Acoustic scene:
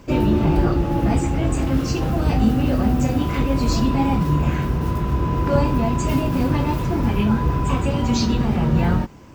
subway